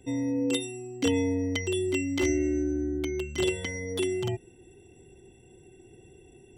Bells pop (F#major-100bmp)
100bpm, bells, keyboard, keys, loop, loopable